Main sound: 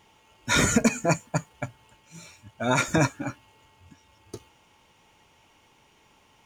laughter